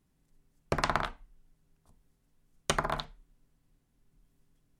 Dice Rolls 15cm
Plastic dice (1) rolling on a piece of paper on a wooden table (to simulate a carton board). Small, slightly treated room with reflective walls.
dice, rolls, jeux, boardgame, table, playing, soci, s, paper, de, wooden, game, d, t, rolling, roll